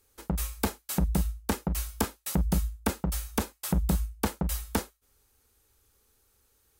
semiQ dnb dr 019
This is part of a dnb drums mini pack all drums have been processed and will suite different syles of this genre.
drum, percussion-loop, bass, break, drums, rhythm, breakbeat, drum-loop, loop, beat, jungle